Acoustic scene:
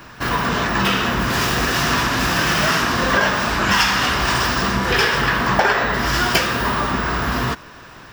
cafe